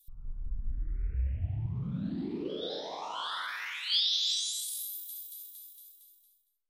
A magic spell was put on you! What a thrill!